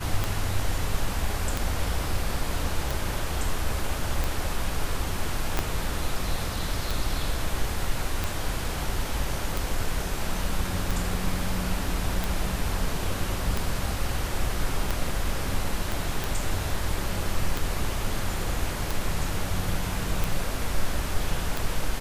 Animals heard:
Ovenbird